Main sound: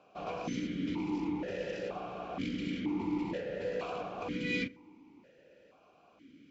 slide rail